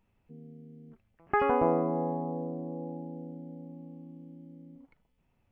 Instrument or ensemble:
electric guitar